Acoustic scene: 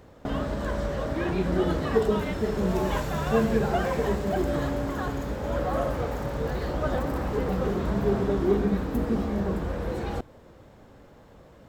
street